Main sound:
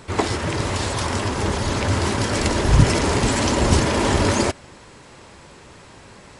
bicycle